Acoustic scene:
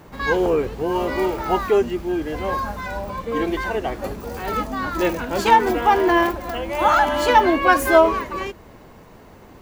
park